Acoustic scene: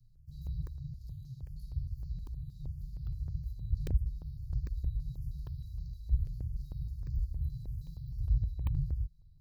subway station